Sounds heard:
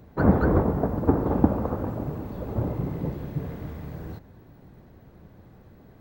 thunder, thunderstorm